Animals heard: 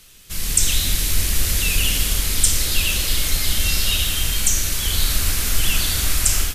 Eastern Chipmunk, Hermit Thrush, Ovenbird, Red-eyed Vireo